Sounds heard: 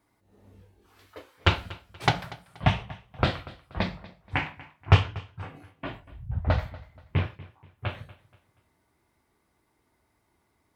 footsteps